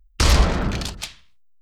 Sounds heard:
gunshot and gunfire, explosion